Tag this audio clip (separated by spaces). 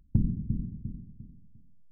bang blow Deep echo hit impact intense percussion stroke tremble